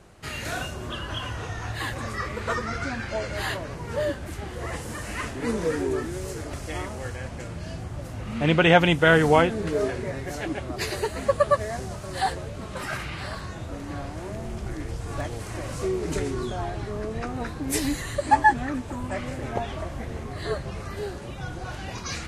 Walking through the Miami Metro Zoo with Olympus DS-40 and Sony ECMDS70P. Two giant turtles making sweet love.